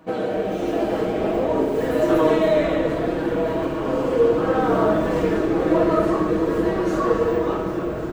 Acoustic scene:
subway station